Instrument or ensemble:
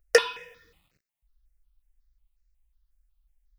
cowbells